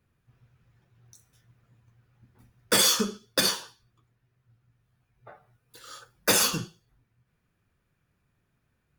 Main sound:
cough